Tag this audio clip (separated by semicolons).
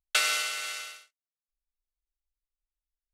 drums; pro; softsynth; hihat